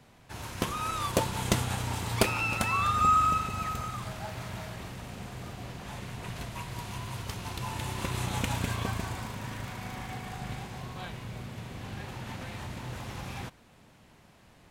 Go Kart Racing Outdoors - Moderate Traffic - Sparse Crowd Noise
Recorded next to a go kart race track with moderate kart traffic and sparse crowd noise.